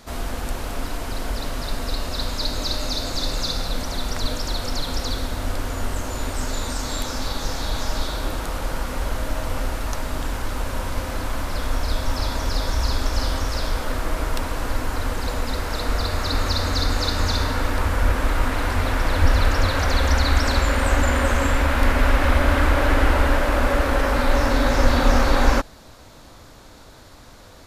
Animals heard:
Blackburnian Warbler, Ovenbird